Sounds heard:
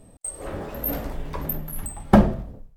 sliding door, door, domestic sounds and home sounds